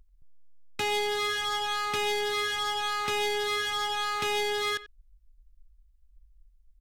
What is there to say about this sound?
105 Undergrit Organ Layer 05
slighty gritty organ layer